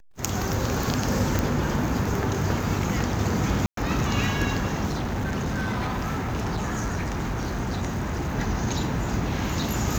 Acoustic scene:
park